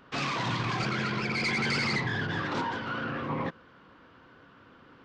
Fast Car Drive
Persecucion en coche,velocidad,frenazos,...
passing-by, drive, fast, car